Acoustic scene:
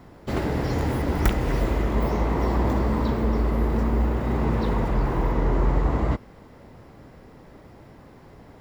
residential area